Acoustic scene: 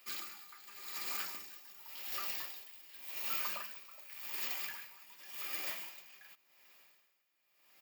restroom